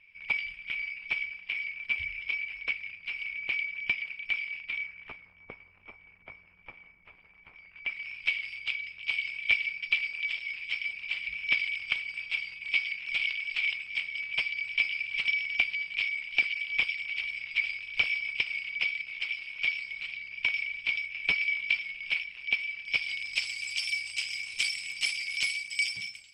The Bells of Santa Claus
A simple recording of Santa Claus jingling his bells. It was recorded using Audacity and a Yeti microphone.
It can be looped easily, and would go well as background ambience to any type of Christmas project you may have on the go.